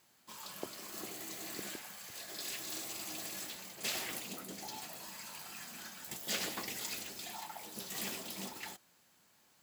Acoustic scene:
kitchen